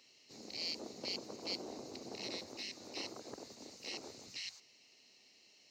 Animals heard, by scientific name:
Cicada orni